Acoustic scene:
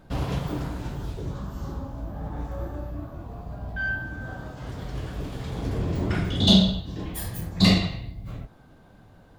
elevator